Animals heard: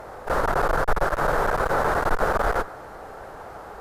Red-eyed Vireo